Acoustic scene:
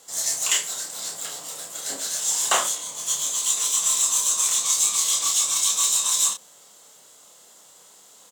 restroom